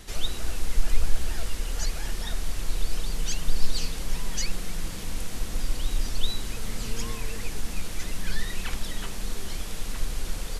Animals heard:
Chinese Hwamei, Hawaii Amakihi